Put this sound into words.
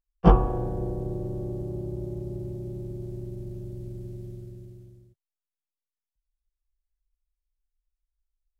cello bell 3
Violoncello SFX Recorded
Cello, Bell, Violoncello, Hit, Cluster